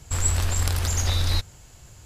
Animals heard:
Black-capped Chickadee